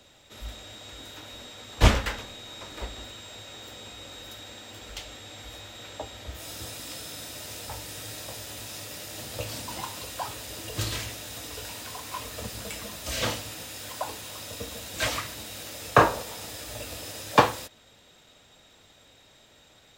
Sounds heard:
cutlery dishes, footsteps, running water, vacuum cleaner, window open close